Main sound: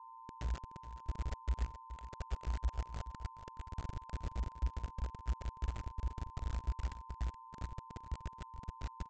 mosquito